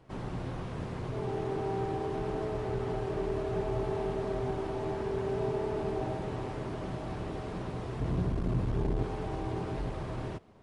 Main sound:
train